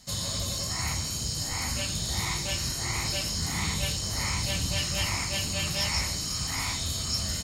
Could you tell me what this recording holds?
Forest near Calakmul, Campeche, Mexico
Night sounds near Mayan ruin Calakmul in southern Mexico.
field-recording, insects, nature